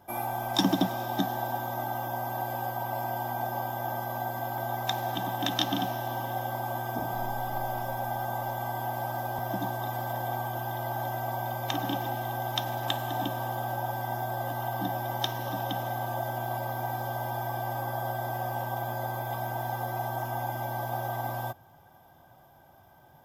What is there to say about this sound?
Maxtor DiamondMax 10 - 7200rpm - FDB
A Maxtor hard drive manufactured in 2005 close up; spin up, writing, spin down. (maxtor 6b160m0)
hdd, drive, motor, disk, machine, hard, rattle